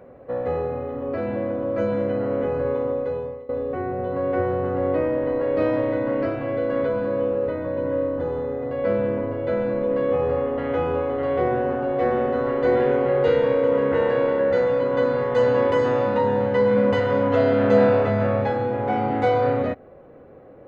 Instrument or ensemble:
solo piano